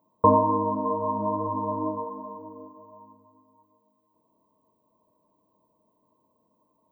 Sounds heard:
organ, keyboard (musical), musical instrument, music